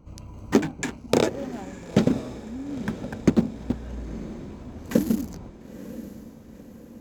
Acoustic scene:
restaurant